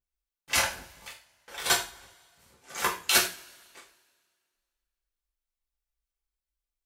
g36c reload sound
the reload sound of my favourite gun :)
G36, G36c, reload